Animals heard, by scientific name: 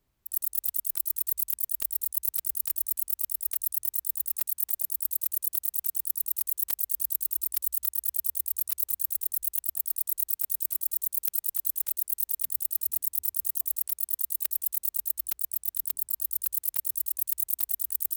Decticus verrucivorus